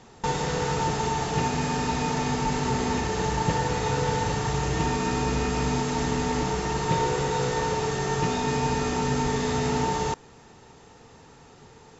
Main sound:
slide rail